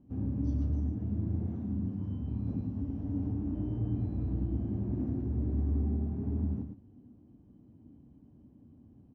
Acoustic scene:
bus